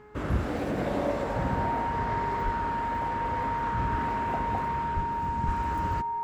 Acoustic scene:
street